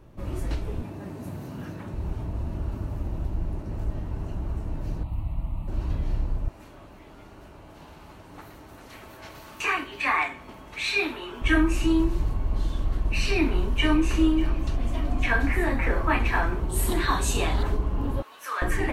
Guangdong/Shenzhen Subway
This was recorded inside a subway car when I was taking a ride in Shenzhen, China. This was recorded on 2/1/2018.
China, City, Shenzhen, Subway, Transportation, Travel